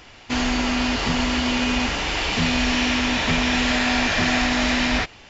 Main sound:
slide rail